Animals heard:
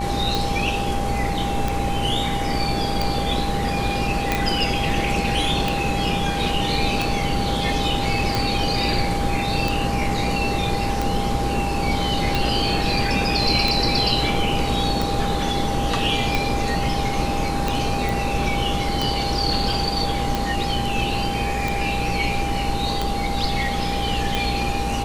Apapane, Hawaii Creeper, Iiwi, Red-billed Leiothrix